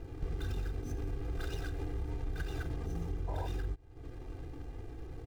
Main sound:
slide rail